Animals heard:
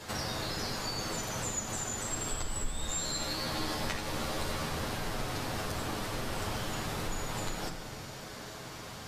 Black-throated Blue Warbler, Golden-crowned Kinglet, Winter Wren